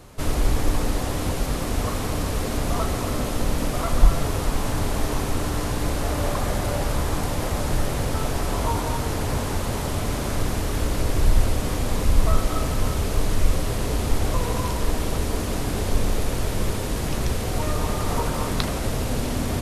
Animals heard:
Canada Goose